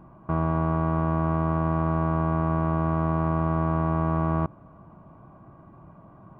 micromoog raw 15 res
A saw wave with high filter resonance from my Micromoog. Set root note to E2 +38 in your favorite sampler.